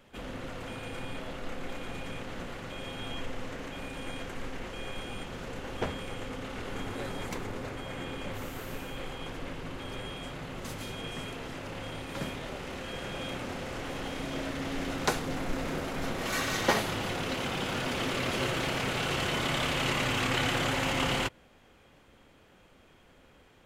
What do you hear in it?
reversing moving trucks
Trucks moving back and forth during a training exercise. Could be used for a construction site or an emergency report. Some radios can be heard in the background.
field-recording, pan, moving, binaural, reverse, truck